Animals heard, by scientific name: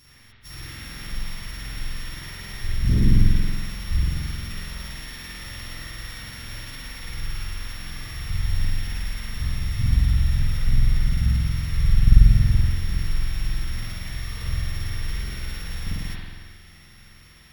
Psaltoda harrisii